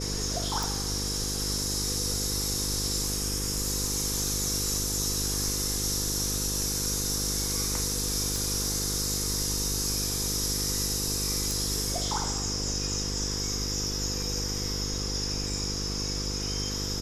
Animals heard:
Hauxwell's Thrush, Russet-backed Oropendola